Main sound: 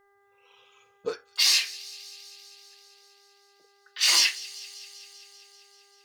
sneeze